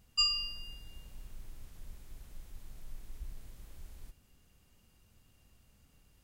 Western Electric Princess Telephone Ringing
A Western Electric “Princess” telephone (model number CS2702BMG, manufactured mid-1984) ringing. Recorded from ~ 1 metre away with a Marantz PMD620. Light background noise reduction has been applied.
Each ring is 6 seconds apart.
bell, ring